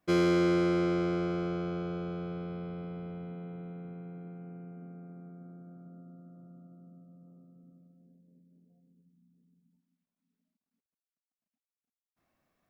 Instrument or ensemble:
harpsichord